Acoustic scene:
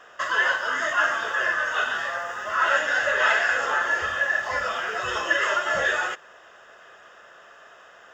crowded indoor